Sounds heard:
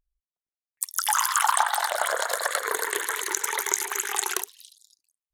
fill (with liquid), liquid